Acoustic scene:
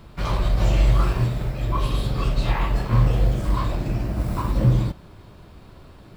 elevator